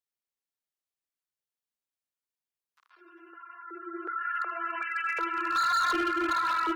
Strange Pleading Chant
This sound is simply me trying to make a silly melody into something darker. It is chanting that has been paul-stretched and reversed for effect, and it has some reverb and echo put on for further transformation. Use and use well, friends.